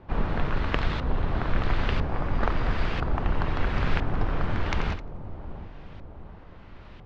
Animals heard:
Ovenbird, Yellow-rumped Warbler